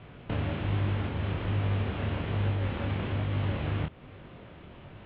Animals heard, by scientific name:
Poecilimon veluchianus